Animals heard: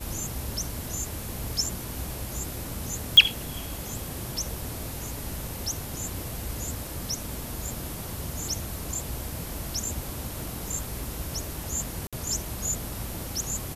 White-crowned Sparrow